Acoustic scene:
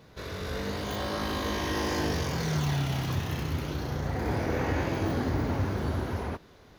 street